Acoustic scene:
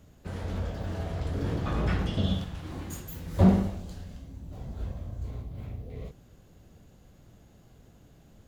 elevator